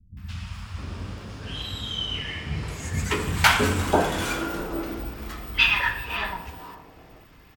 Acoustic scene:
elevator